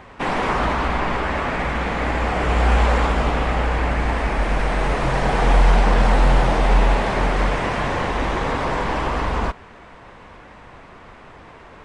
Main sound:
bus